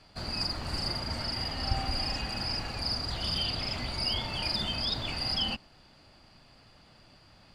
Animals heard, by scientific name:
Gryllus campestris